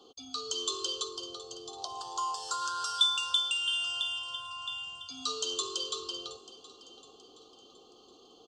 A simple alarm clock that sounds like one of your phone